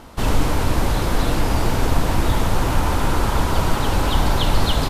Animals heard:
Ovenbird